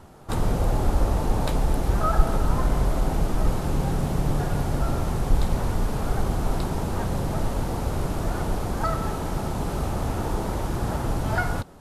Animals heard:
Canada Goose